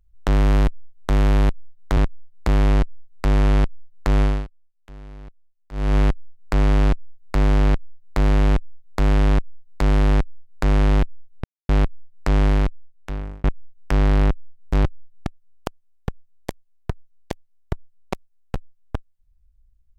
EM magnetic valve05
electromagnetic scan of a magnetic valve - on and off like a techno bassline. sounds a lot like synthesized sound.
electromagnetc, electronic, pulse, scan, synthesizer, valve